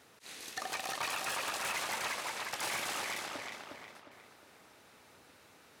rs polystyrene handling 07
A session to test out my new Shure Motiv MV88. All recordings are of a bowl of polystyrene packing peanuts.
beads, packaging, packing, polystyrene, peanuts, S